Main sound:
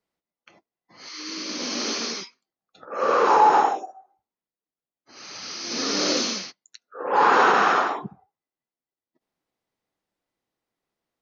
sigh